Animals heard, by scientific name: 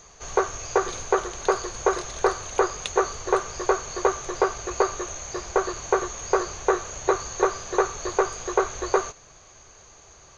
Adenomera marmorata, Boana faber